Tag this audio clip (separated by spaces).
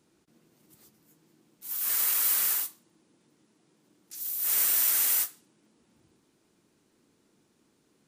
sound air spray